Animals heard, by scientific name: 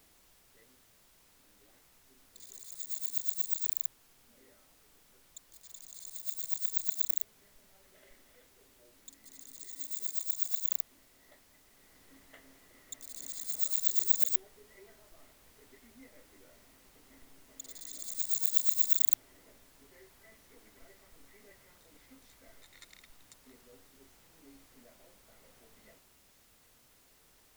Parnassiana tymphrestos